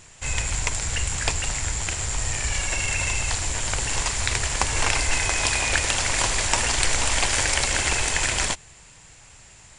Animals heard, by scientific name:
Leptodactylus podicipinus, Physalaemus albonotatus